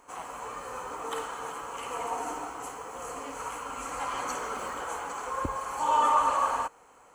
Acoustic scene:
subway station